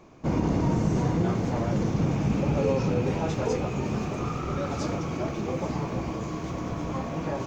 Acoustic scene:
subway